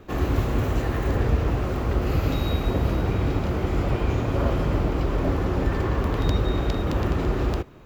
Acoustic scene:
subway station